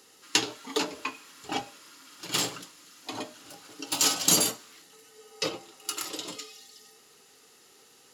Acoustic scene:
kitchen